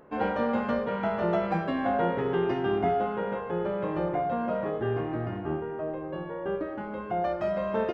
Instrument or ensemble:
solo piano